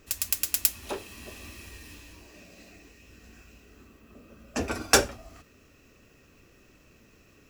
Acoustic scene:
kitchen